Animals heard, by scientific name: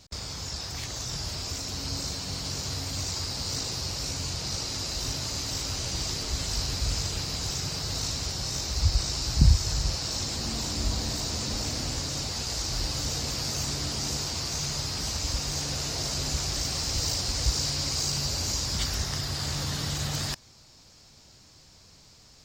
Megatibicen dealbatus